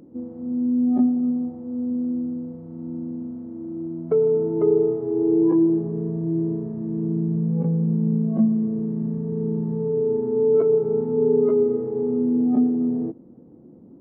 Dreaming of a night
Ambient (slow ping-pong) flageolets scenic music in blue.
ambient, dark-blue, flageolets, scenic-music